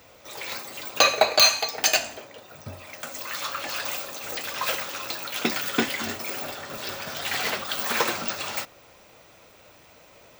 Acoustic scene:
kitchen